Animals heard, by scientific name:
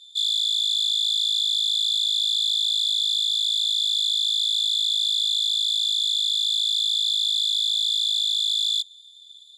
Oecanthus dulcisonans